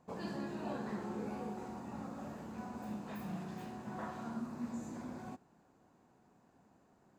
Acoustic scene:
restaurant